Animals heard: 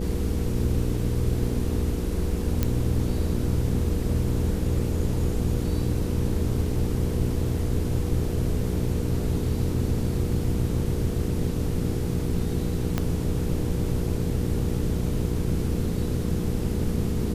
Black-and-white Warbler, Hermit Thrush